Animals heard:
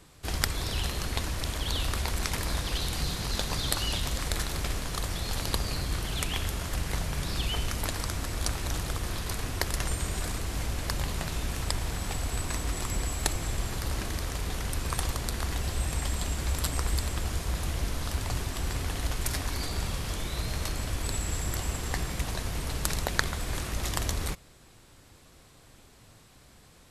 Eastern Wood-Pewee, Ovenbird, Red-eyed Vireo, unidentified bird